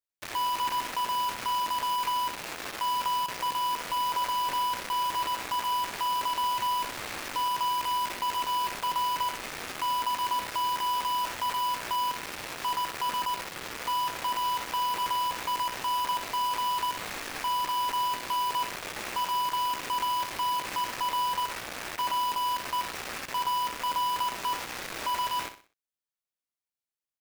Morsecode - MAYDAY Boat Sinking - 988 Hz Tone - With Static
Emulated Morsecode radio transmission. Coded message reads as follows: "mayday mayday our boat is taking on water we are sinking mayday mayday location approximately 18 miles wsw of pt conception mayday mayday."
beacon, code, distress, mayday, morse, morsecode, radio, radio-transmission, sinking-boat, static